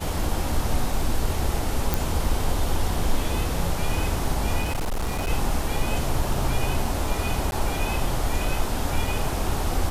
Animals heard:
Red-breasted Nuthatch